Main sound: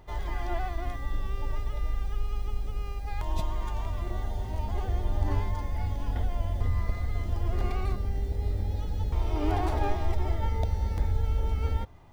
mosquito